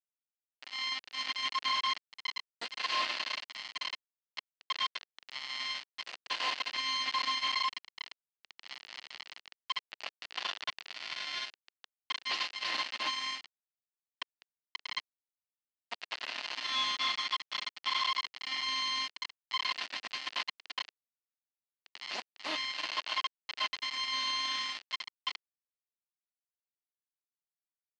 starObject ToneSplendur
Careless asteroid whispers in the dark (of space).
sound-design, experimental, sfx, sci-fi, atonal, space, abstract, resonant, synth, fx, effect, sound-effect